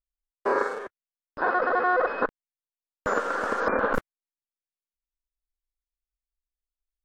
Glitch Elements
If a computer is blowing up by itself or a robot has got a malfunction, then this sound can help you to create the right atmosphere.
It comes with different parts in the mix that can help editors and sound designers to obtain the right tone which they were looking for.
Enjoy
futuristic, glitch, distortion, electronic, fi, Hi-Tech, sci-fi, design, electric, fx, future, effect, sci, digital, Computer, freaky, lo-fi, weird, strange, soundeffect, digital-distortion, robot, abstract